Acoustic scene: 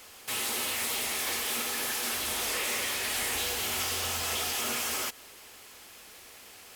restroom